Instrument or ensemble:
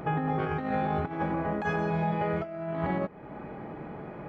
solo piano